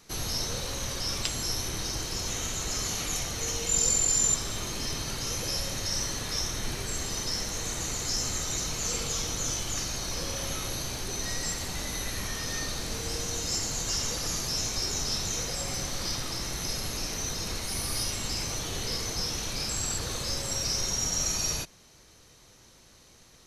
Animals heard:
Amazonian Motmot, Black-faced Antthrush, Elegant Woodcreeper, Undulated Tinamou, unidentified bird